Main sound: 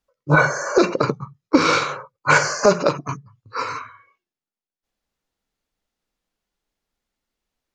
laughter